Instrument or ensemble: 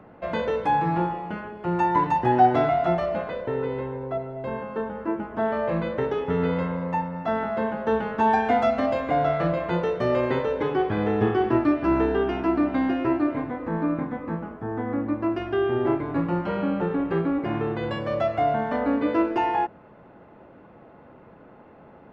solo piano